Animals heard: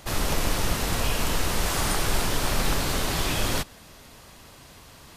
Red-eyed Vireo